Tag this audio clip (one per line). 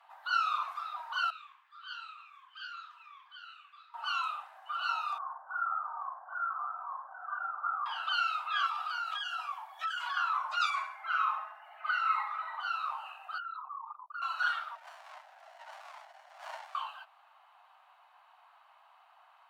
beach
birds
ocean
sea
seaside